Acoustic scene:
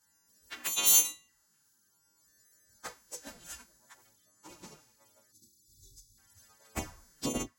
kitchen